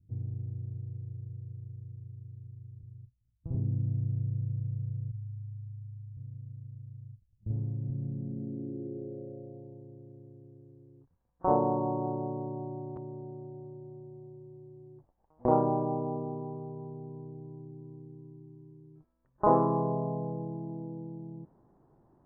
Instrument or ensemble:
electric guitar